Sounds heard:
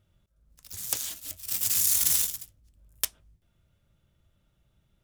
packing tape and duct tape, domestic sounds and home sounds